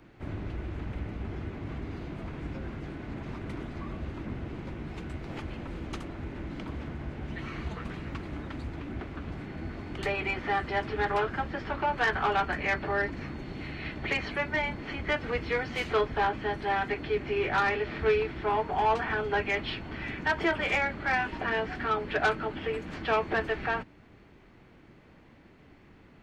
Norwegian aircraft landing at Arlanda Airport.